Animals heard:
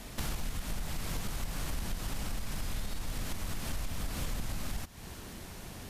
Hermit Thrush